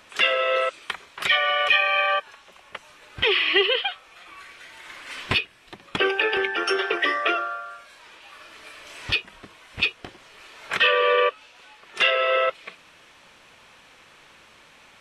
19.12.2010: about. 19.30. sound toy. M1 supermarket in Poznan.